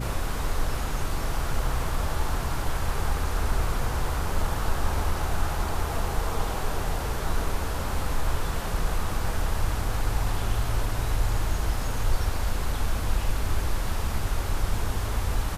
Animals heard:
Brown Creeper